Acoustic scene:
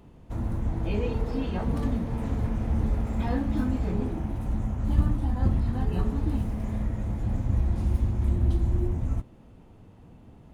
bus